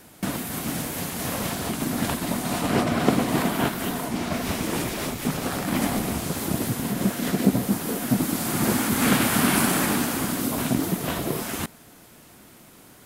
Snowboard Slide Loop Mono 04
Snowboard - Loop.
Other Snowboard loops:
Gear: Tascam DR-05.
field-recording, glide, gliding, ice, loop, slide, sliding, snow, snowboard, winter, winter-sport